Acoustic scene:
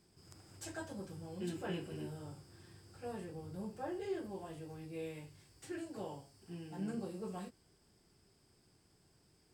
elevator